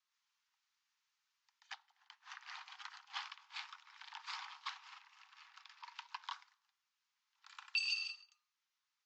dog food in dish
Getting some dog food from a box full of the stuff and then pouring it into a ceramic dish.